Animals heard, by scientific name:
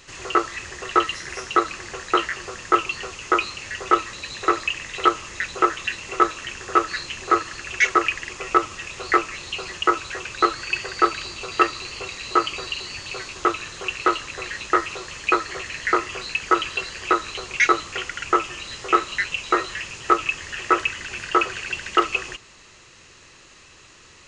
Boana bischoffi, Boana faber, Boana leptolineata, Elachistocleis bicolor, Sphaenorhynchus surdus